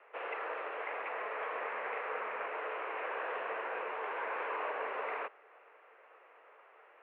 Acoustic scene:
residential area